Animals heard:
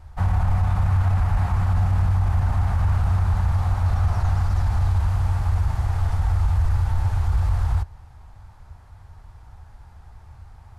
Chestnut-sided Warbler